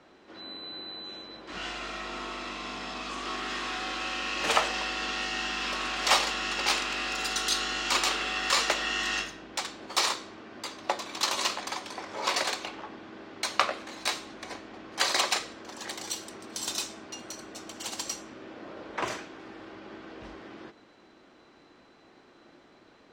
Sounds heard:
coffee machine, cutlery dishes, wardrobe drawer open close